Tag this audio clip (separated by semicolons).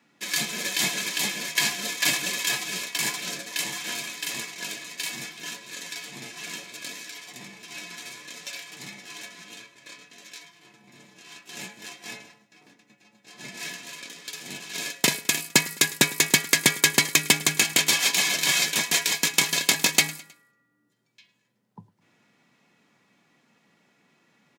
garbage; bottle; plastic; rubbish